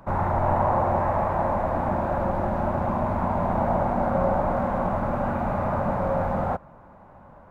skyline distant highway far haze from campground night3 +freight train pass by with horn toots at beginning
campground, distant, far, from, haze, highway, night, skyline